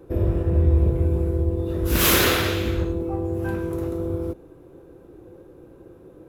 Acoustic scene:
bus